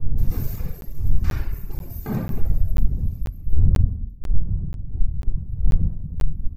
Marley Shake Chains 1
Marley shakes his chains!
Recorded for the Stormy Weather Players' production of Dickens' "A Christmas Carol".